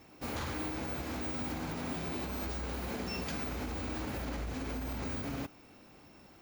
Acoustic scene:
cafe